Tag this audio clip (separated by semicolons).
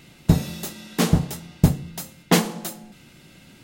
drum; loop